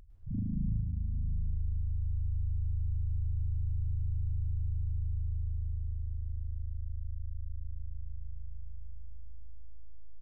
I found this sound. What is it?
LF bass 5
Playing around with FM synthesis. Low frequency tones. Rendered on SoundForge 7
low-frequency, bass